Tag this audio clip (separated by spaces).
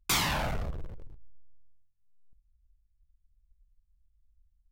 8bit gunshot